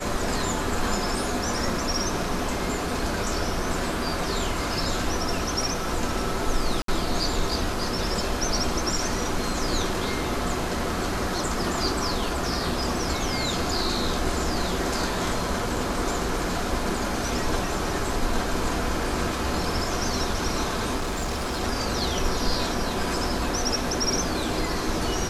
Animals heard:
Common Tody-Flycatcher, Rufous-collared Sparrow, Yellow-backed Oriole, Yellow-faced Grassquit